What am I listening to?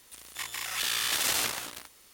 phone unlock
A noisy squelch caused by unlocking the lock screen on a recent cell phone. Recorded with an induction coil microphone.
cell-phone, field-recording, induction-coil, noise, noisy, sci-fi, squelch